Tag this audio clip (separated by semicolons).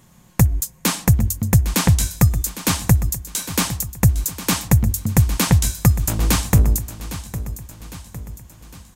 132; a; bass; Beat; bigbeat; breakbeat; dnb; drum; loop; nuskool; psybreaks; psytrance; rhythm